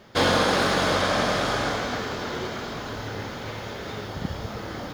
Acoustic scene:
residential area